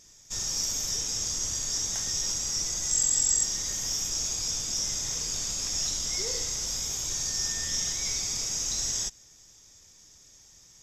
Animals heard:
Amazonian Motmot, Black-faced Antthrush, Hauxwell's Thrush, Spot-winged Antshrike